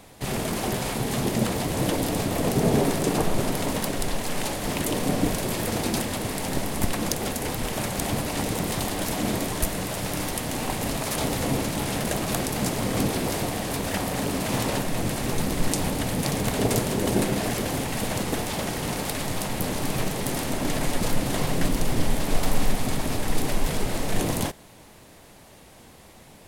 Thunder Rain Backyard
Thunder and rain bouncing off some things in my back yard.